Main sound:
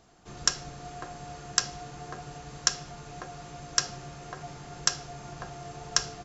valve